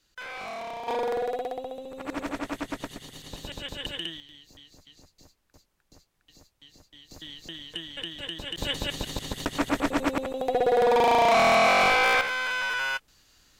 tcm-racing-join glitched
a glitched version of some of the audio i made thats for if you join a multiplayer room.